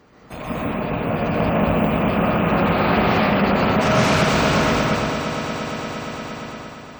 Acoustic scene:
cafe